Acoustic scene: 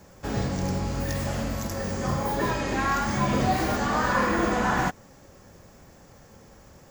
cafe